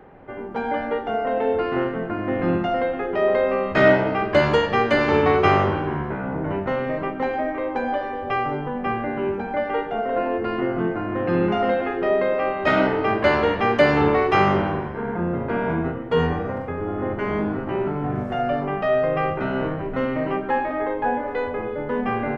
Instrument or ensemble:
solo piano